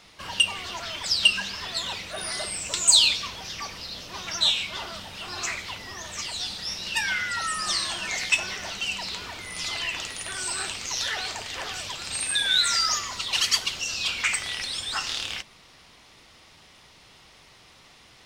20060426.house.storks.01
White Storks in a nest, near a house in the marshes. Sennheiser ME62 into iRiver H120. Doñana National Park /sonido de cigüeñas anidando en una casa en las marismas
insects, nature, white-stork, field-recording, spring, donana, pond, birds, marshes